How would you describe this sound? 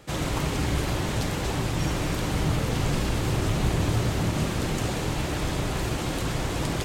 Rainy Toronto
This is just recorded from my window, during a short rainstorm on June 2nd 2020.
toronto, traffic, city, horns, rain, street, cars, storm